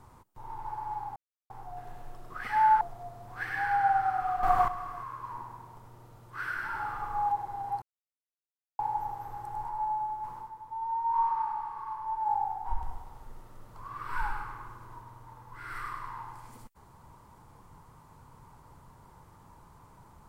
night wind
The sound of some wind ambience.
Created by recording and layering multiple recordings of myself whistling and blowing in different patterns. Added an echo and reverb.
ambience, forest, nature, night, wind